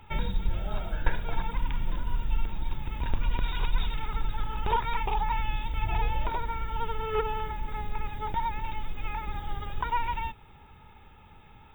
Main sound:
mosquito